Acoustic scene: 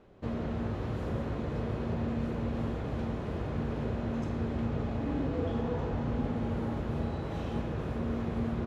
subway station